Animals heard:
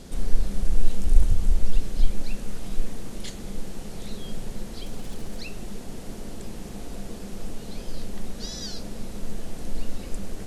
Hawaii Amakihi